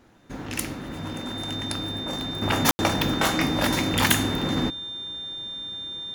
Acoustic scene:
restroom